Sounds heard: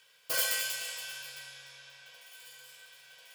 hi-hat, cymbal, percussion, musical instrument, music